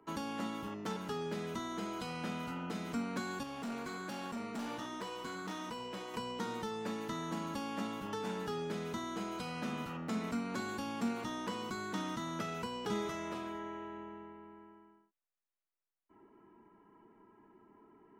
Virtual Steel String Acoustic Guitar VST: Steel Guitar Rag (Leon McAuliffe)
Audio Sample: Steel Guitar Rag (Leon McAuliffe) made with GuitarTempus testing the Virtual Steel String Acoustic Guitar
Virtual-Guitar, Nylon-String-Guitar-VST, Semi-Acoustic-Guitar, Steel-String-Guitar-VST, Twelve-Steel-String, MIDI-Guitar, Guitar-Synth, Guitar-Software